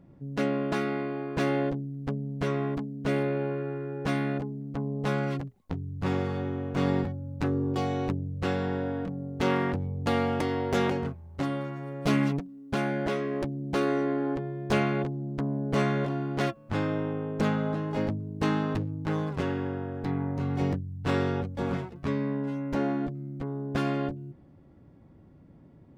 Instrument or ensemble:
acoustic guitar